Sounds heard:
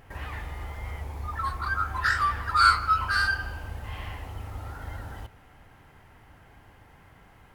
bird, wild animals, animal